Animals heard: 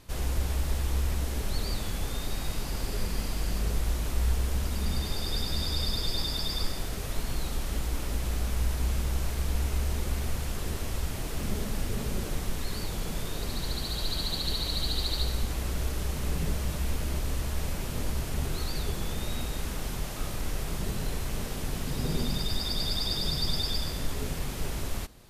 Eastern Wood pewee, Pine Warbler